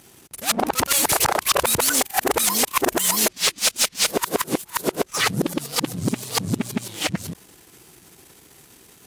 A recording of a vinyl record pulled backwards after playing a hip hop beat.
beat, turntable, kick, dj, hip, hop